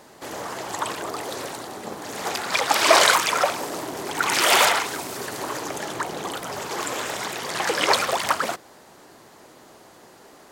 Recording of a lake near Almere in the Netherlands. M/s decoded.